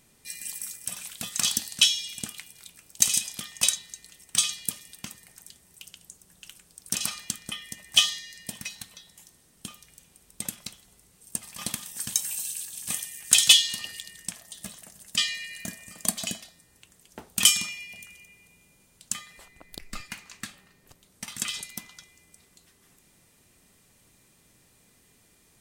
popping popcorn the old fashioned way (stove top) in a pitched pan
field-recording, metalic, percussive, popcorn, sizzle